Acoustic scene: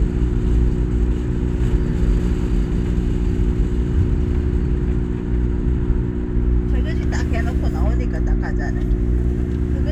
car